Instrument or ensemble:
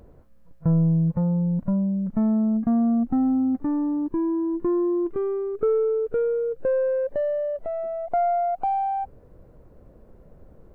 electric guitar